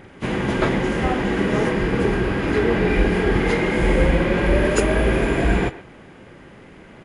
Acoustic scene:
subway